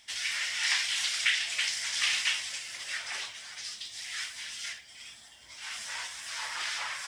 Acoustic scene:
restroom